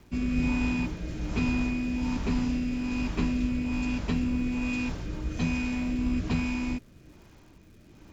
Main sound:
slide rail